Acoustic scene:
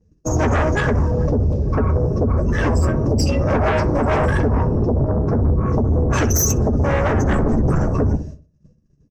car